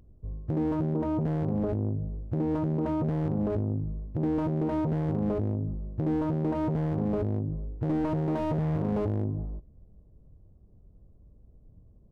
Ableton sound created with a few effects.
ableton, dance, dub, loop, organ, synth, techno